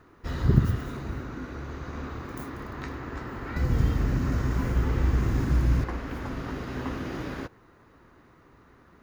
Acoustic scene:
residential area